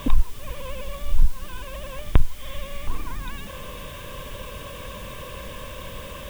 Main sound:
mosquito